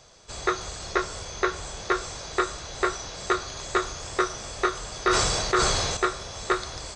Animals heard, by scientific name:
Boana faber